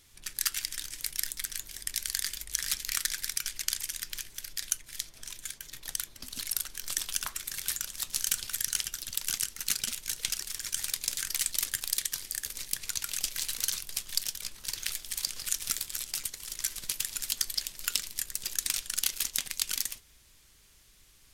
This is an overdubbed track of various Pinecones. I pressed my fingertips down along the sides of the Pinecone and make a fluttery sound of pitches.
Cone, design, Pine, sound, Texture